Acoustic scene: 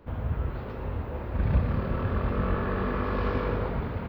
street